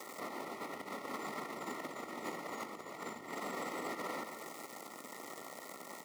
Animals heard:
Golden-crowned Kinglet